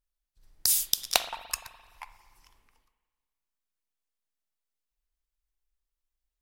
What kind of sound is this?
Opening a can
opening a soda can